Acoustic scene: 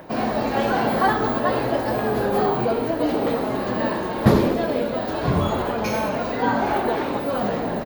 cafe